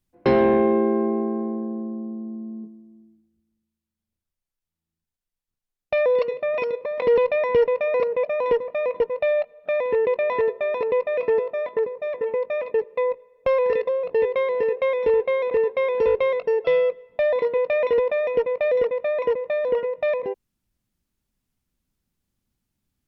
House Guitar Loop 2
Funky guitar loop
Funky, Loop